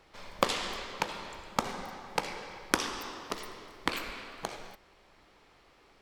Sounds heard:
walk and footsteps, slam, door, domestic sounds and home sounds